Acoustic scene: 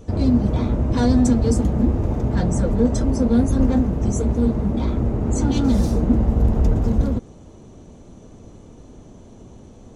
bus